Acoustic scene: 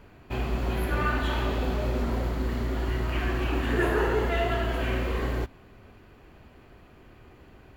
subway station